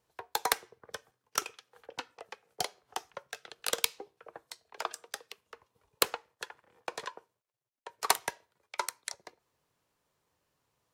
delphis CHERYY COKE BOTTLE PUSHING 1
Selfmade record sounds @ Home and edit with WaveLab6
crunch, pushing, cherry, fx, coke, bottle, crisp, finger